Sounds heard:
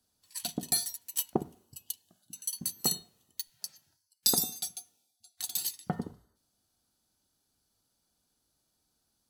cutlery and silverware, domestic sounds and home sounds